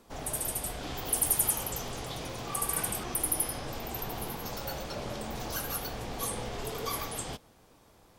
Leaf-nosed Bats chirping in a nocturnal exhibit. Recorded with a Zoom H2.